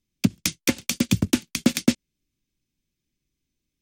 Amen 8-bit
I Used some compression and a bit of EQ to make it sound like something you'll hear on a gaming console machine. However, the audio spikes from the High Freq took me a while to cut off. Can't figure out why it does that but in my opinion it still sounds good :)